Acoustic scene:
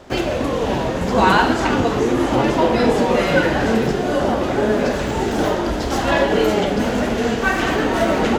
crowded indoor